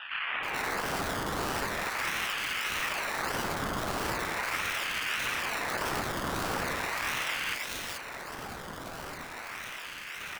stream cleaner
This is a mad sound but interesting in it,s way it, the sound of a steam pressure cleaner, and sometimes the blowing was in water, giving a unusual sound. male a good alien or feed back of a transmission something braking or busting, a train or engine,and if slow down hundred of different ideas
water, blower, pressure, air, hiss, steam